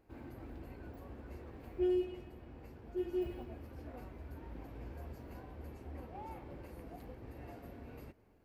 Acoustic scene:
street